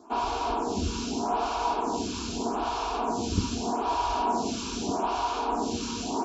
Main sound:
fan